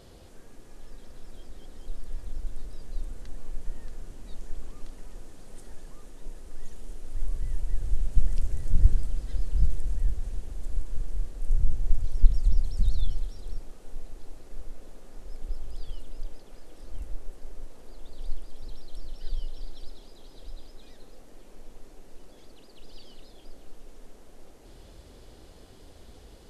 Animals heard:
California Quail, Hawaii Amakihi